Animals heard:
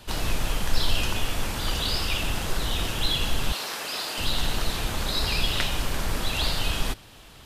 Red-eyed Vireo